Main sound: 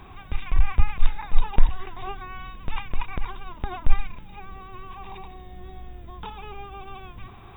mosquito